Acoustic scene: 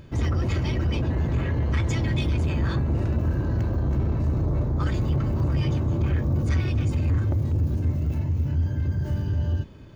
car